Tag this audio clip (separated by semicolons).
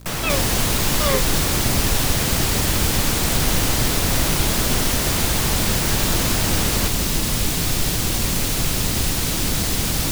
shout; scream